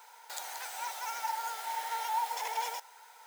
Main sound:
mosquito